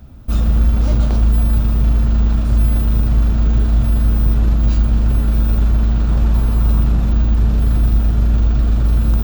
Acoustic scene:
bus